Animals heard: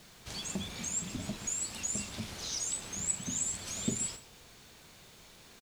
Red-cheeked Cordonbleu